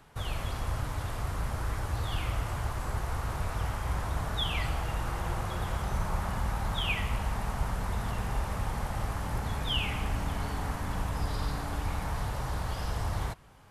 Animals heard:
Veery